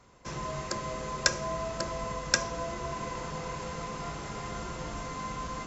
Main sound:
valve